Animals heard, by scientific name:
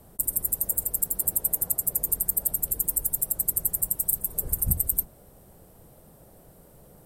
Tettigettalna argentata